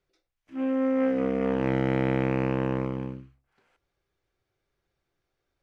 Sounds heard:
wind instrument and woodwind instrument, musical instrument, music